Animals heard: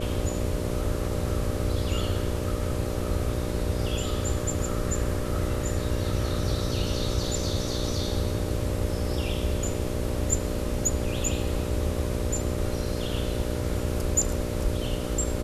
American Crow, Black-capped Chickadee, Ovenbird, Red-eyed Vireo